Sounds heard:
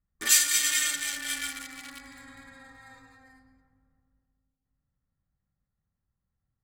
screech